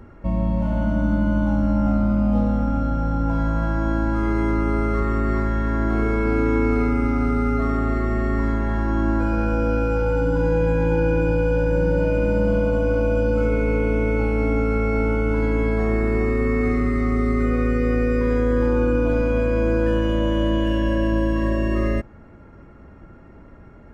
Organ Ambience, Calm, A
Experimenting with the Kontakt sampler, I loaded one of my lieblich gedeckt church organ samples and improvised a little ambience background melody. Add a cathedral reverb and this is the result.
An example of how you might credit is by putting this in the description/credits:
And for more awesome sounds, do please check out my sound libraries or SFX store.
The samples were recorded using a "H1 Zoom recorder".
Originally edited on 26th November 2017 in Cubase with the use of the Kontakt sampler.
ambience, church, lieblich